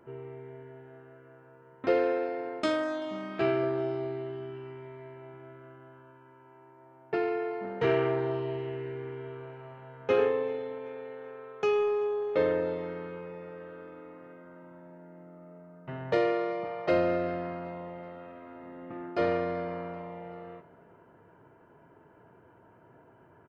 Song6 PIANO Do 3:4 80bpms
loop, rythm, Do, blues, bpm, Chord, beat, HearHear, 80, Piano